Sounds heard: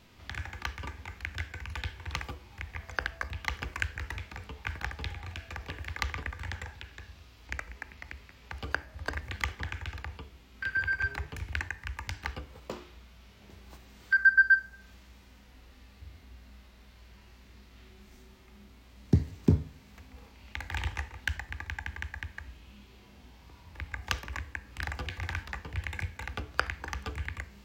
keyboard typing, phone ringing